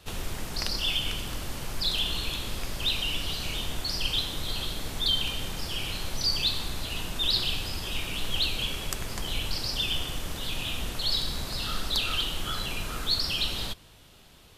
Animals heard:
American Crow, Red-eyed Vireo